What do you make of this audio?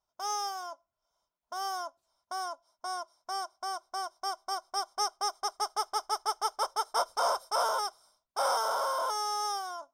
rubber chicken03
A toy rubber chicken
honking, honk, toy, screaming